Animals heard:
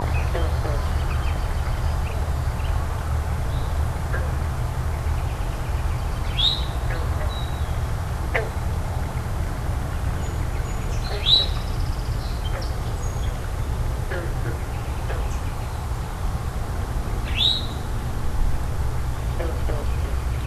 American Robin, Eastern Towhee, Song Sparrow